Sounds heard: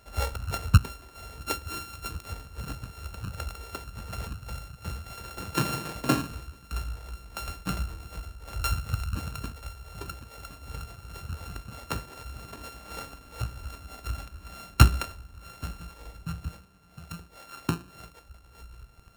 footsteps